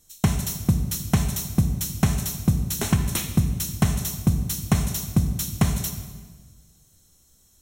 BB-HouseBeat-134BPM
Using "House" samples in Battery 2 I programmed this very basic 4 bar drum loop. (134 BPM if you haven't already seen tags / file name :)
house-beat, drums, bpm